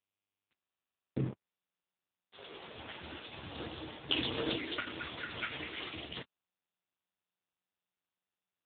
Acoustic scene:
restroom